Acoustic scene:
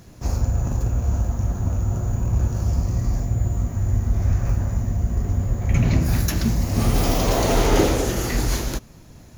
elevator